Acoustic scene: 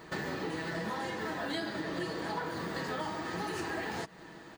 cafe